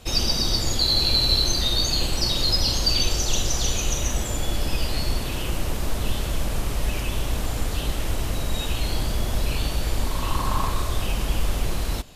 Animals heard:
Black-capped Chickadee, Eastern Wood pewee, Hairy Woodpecker, Ovenbird, Red-eyed Vireo, Winter Wren